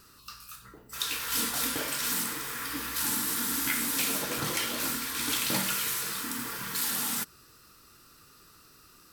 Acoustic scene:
restroom